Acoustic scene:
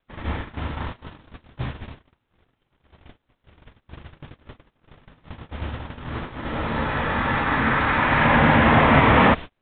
street